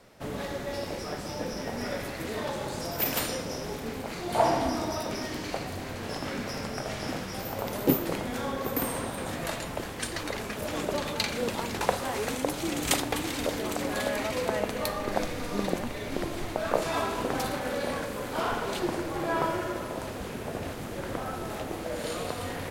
city walla bicycles shouting netherlands 001
Zoom H4n X/Y recording of city ambience in the Netherlands
people, holland, soundscape, field-recording, street, general-noise, bicycles, ambience, ambient, dutch, cars, netherlands, walla, city, town, shouting, traffic